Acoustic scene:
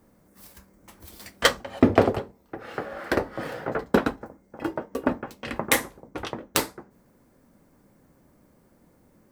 kitchen